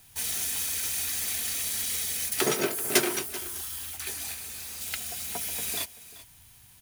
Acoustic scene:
kitchen